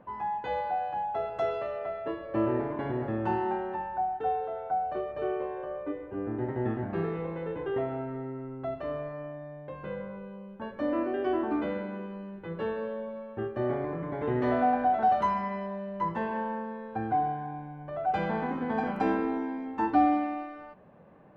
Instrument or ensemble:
solo piano